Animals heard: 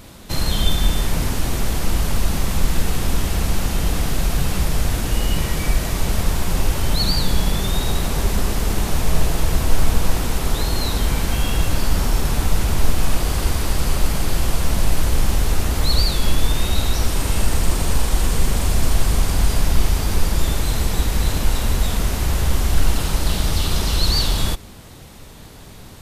Eastern Wood pewee, Ovenbird, Red Squirrel, Wood Thrush